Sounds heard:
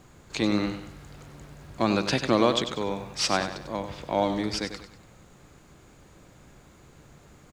human voice